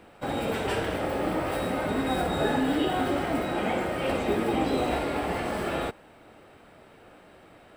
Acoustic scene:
subway station